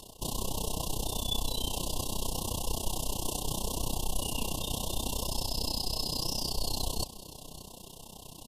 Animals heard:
Hermit Thrush, Orange-crowned Warbler